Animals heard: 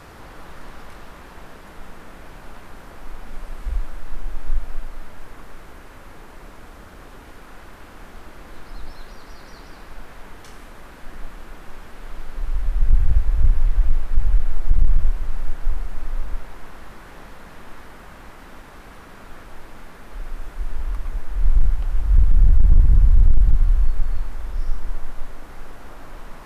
Black-throated Green Warbler, Yellow-rumped Warbler